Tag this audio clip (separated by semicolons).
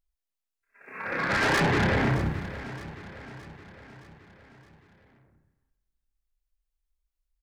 alien; arrival; artificial; bionic; creature; effect; horror; intelligence; intelligent; machine; mechanical; monster; organic; robot; scifi; sound; space; spaceship; speech; transformers; vocal; vocalization; voice